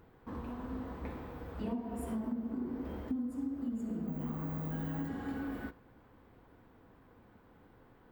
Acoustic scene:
subway station